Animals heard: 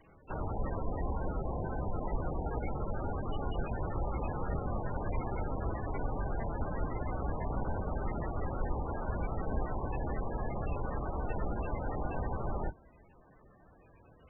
Orange-crowned Warbler